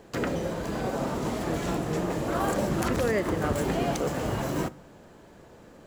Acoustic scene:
crowded indoor